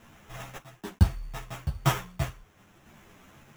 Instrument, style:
drum kit, rock